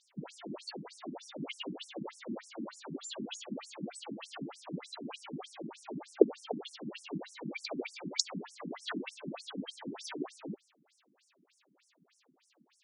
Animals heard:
American Robin, Blackburnian Warbler, Eastern Wood pewee, Red-eyed Vireo